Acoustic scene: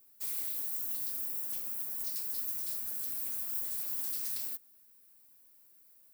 restroom